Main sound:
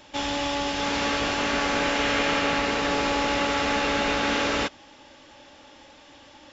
fan